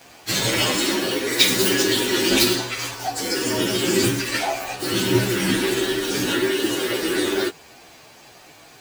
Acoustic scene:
restroom